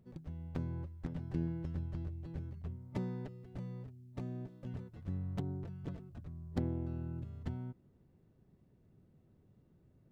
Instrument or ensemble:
acoustic guitar